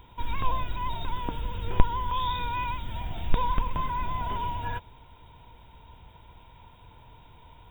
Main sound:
mosquito